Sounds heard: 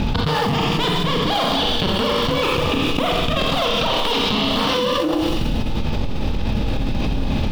squeak